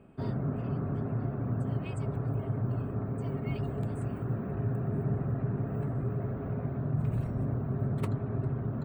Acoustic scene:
car